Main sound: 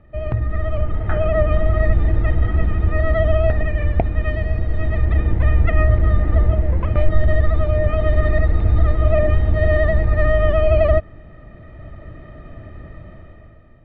mosquito